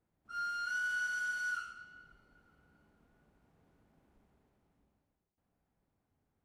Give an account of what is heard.
This is the typical Swiss train whistle.